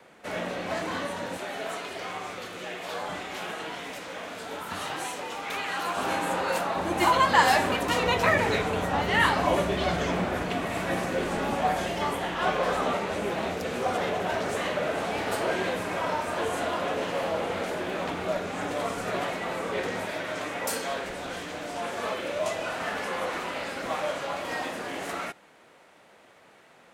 Mall Ambiance New
I recorded a Spur Restaurant inside Menlyn Mall